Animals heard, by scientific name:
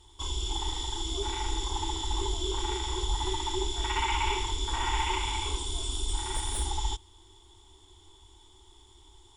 Boana albopunctata, Physalaemus cuvieri